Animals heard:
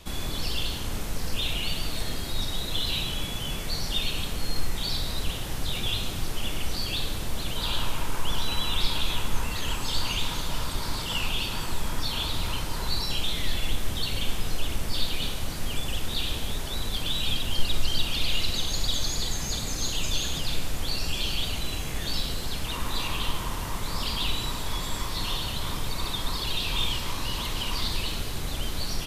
Black-and-white Warbler, Black-capped Chickadee, Eastern Wood pewee, Ovenbird, Red-eyed Vireo, Veery, Yellow-bellied Sapsucker